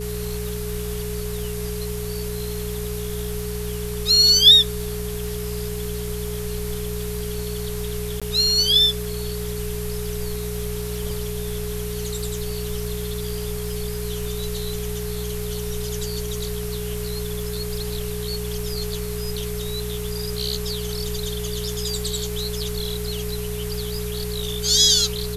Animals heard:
Eurasian Skylark, Hawaii Amakihi, Warbling White-eye